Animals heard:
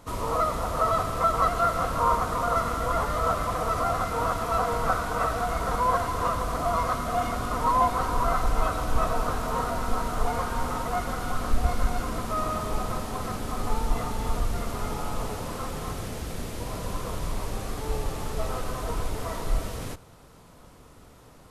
Canada Goose